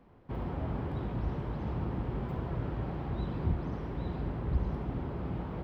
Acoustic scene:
park